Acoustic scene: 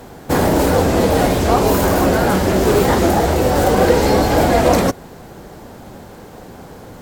crowded indoor